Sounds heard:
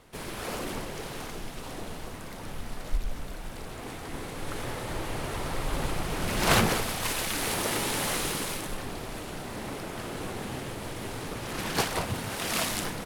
waves and surf, ocean, water